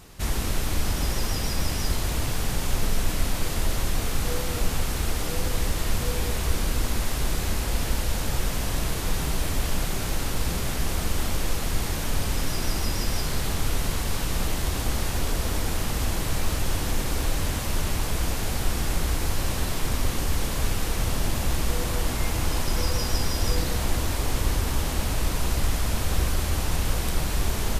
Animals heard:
Yellow-rumped Warbler